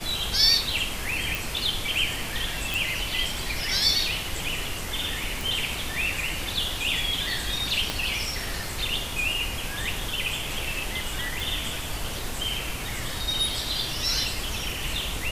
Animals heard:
American Robin, Hermit Thrush